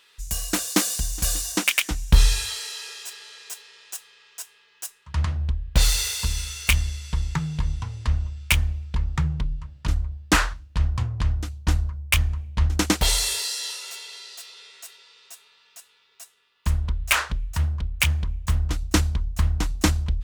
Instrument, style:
drum kit, pop